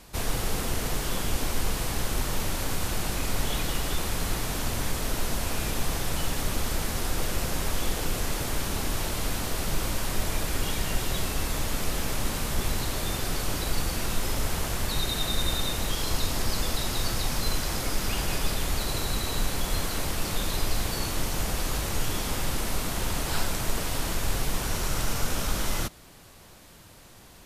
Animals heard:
Swainson's Thrush, Winter Wren